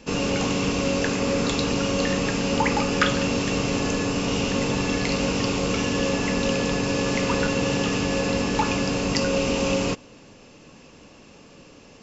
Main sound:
pump